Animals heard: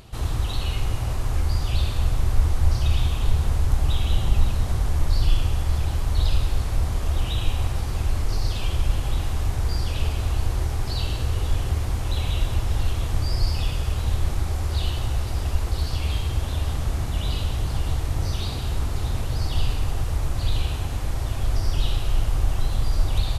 Red-eyed Vireo